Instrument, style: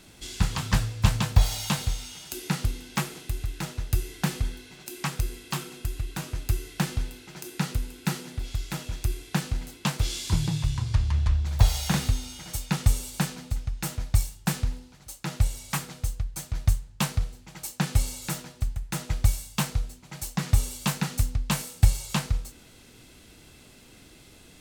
drum kit, afrobeat